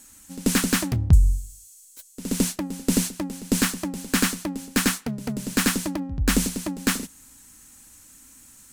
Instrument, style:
drum kit, soul